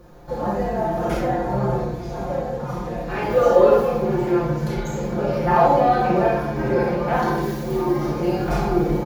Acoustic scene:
crowded indoor